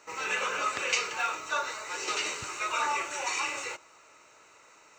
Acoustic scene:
restaurant